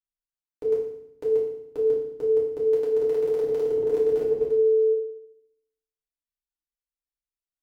A beeping noise, with long pauses in between beeps at first, then shorter and shorter until a continuous beep... could be used like a timebomb i guess
time, beeping, timebomb, bomb, beep, beeps